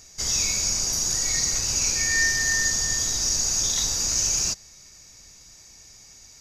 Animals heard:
Hauxwell's Thrush